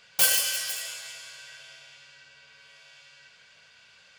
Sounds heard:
hi-hat, cymbal, percussion, musical instrument, music